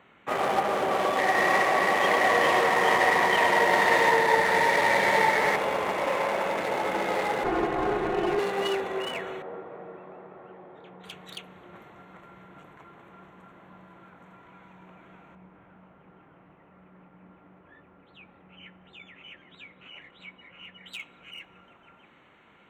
Recorded with Zoom H2N in 4CH Surround
Melbourne, Victoria, Australia
Suburban Train Passes
4CH, City, Surround, Train